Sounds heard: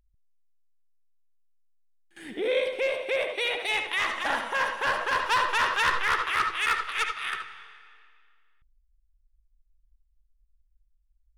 laughter, human voice